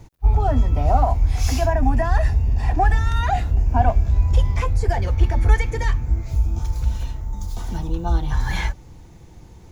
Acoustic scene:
car